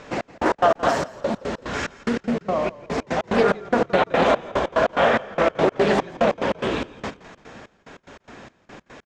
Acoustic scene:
restaurant